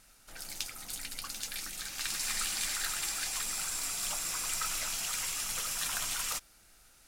pouring water into the bath (one water tap)
Pouring water into the bath by one water tap.
Open water tap, pouring water, close water tap, residual water leaving the bath, water drops.
Mic: Pro Audio VT-7
ADC: M-Audio Fast Track Ultra 8R
bath, tap